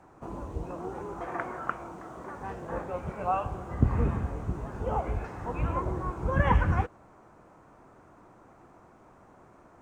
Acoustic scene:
park